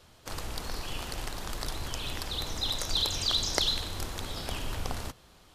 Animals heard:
Ovenbird, Red-eyed Vireo